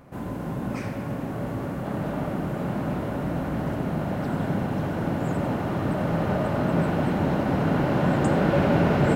Brno's street ambience excerpt. Cars and trams passing by from different sides and at different distances, birds, people, noise.
Recorded in Brno at Udolni street, using Tascam recorder, windscreen and tripod.
In case you use any of my sounds, I will be happy to be informed about it, although it is not necessary. Recording on request of similar sounds with different technical attitude, procedure or format is possible.